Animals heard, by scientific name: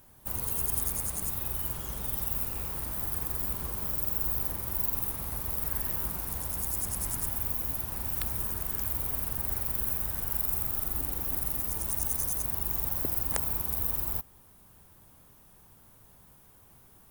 Pseudochorthippus parallelus